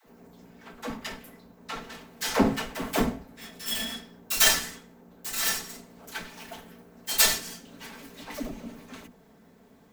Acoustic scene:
kitchen